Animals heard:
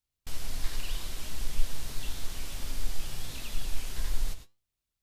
Red-eyed Vireo